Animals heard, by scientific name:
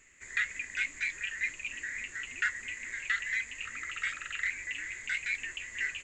Boana bischoffi, Leptodactylus latrans, Sphaenorhynchus surdus